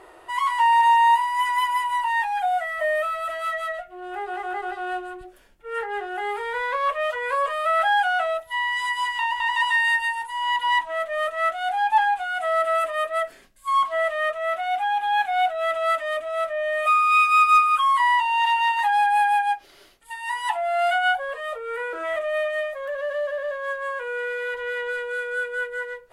Instrumental recording of someone playing the flute